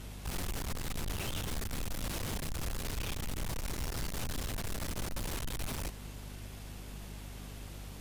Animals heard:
Red-eyed Vireo